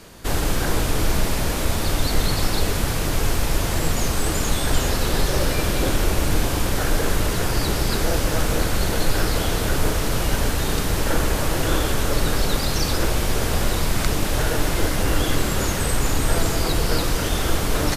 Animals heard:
Black-throated Blue Warbler, Blackburnian Warbler, Magnolia Warbler